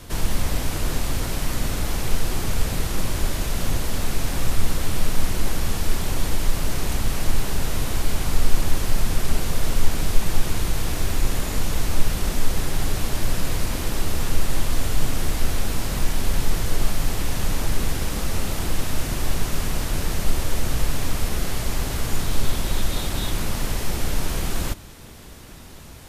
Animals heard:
Black-capped Chickadee, Golden-crowned Kinglet